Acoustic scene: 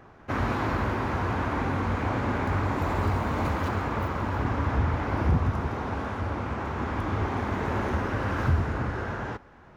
street